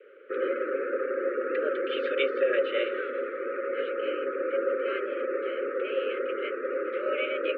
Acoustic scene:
car